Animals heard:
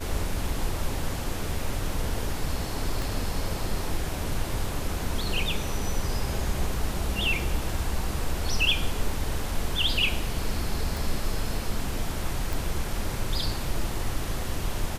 Black-throated Green Warbler, Pine Warbler, Red-eyed Vireo